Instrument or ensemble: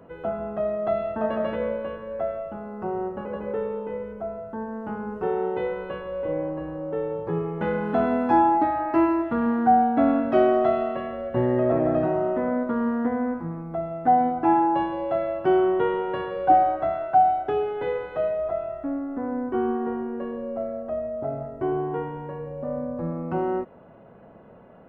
solo piano